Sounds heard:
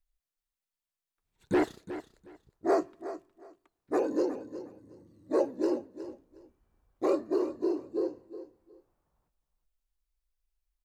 bark, dog, domestic animals and pets, animal